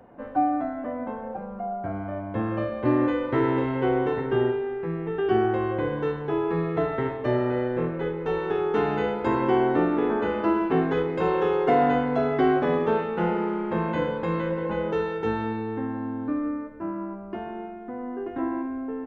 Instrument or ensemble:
solo piano